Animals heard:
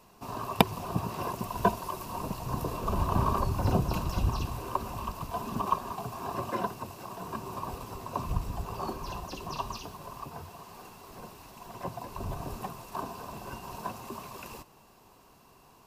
Cinnamon Bracken-Warbler